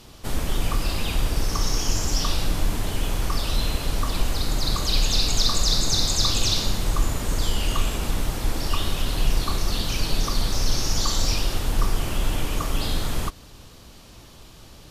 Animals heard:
Black-throated Green Warbler, Blackburnian Warbler, Northern Parula, Ovenbird, Red-eyed Vireo, Unknown Mammal